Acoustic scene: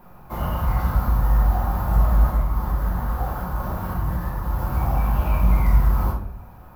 park